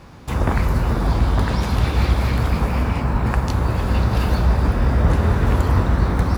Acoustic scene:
street